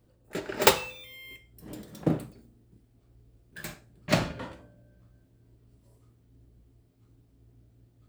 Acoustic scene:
kitchen